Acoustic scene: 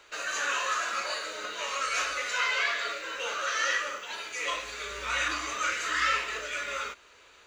crowded indoor